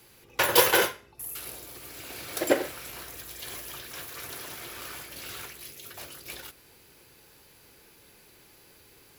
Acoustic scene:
kitchen